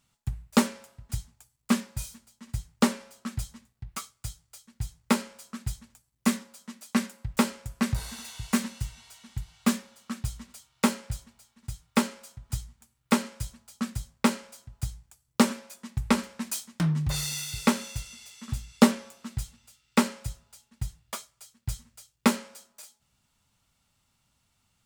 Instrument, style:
drum kit, rock